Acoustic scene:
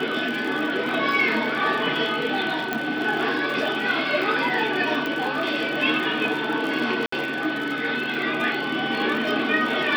park